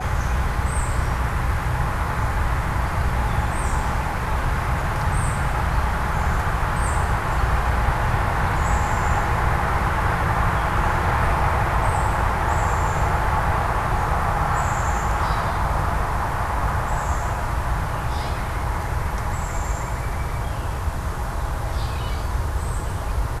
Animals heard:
Gray Catbird, Northern Cardinal, unidentified bird